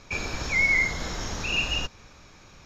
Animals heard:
Cinereous Tinamou, Hauxwell's Thrush